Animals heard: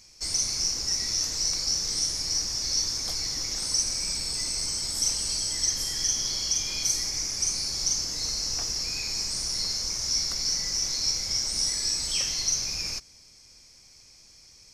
Spot-winged Antshrike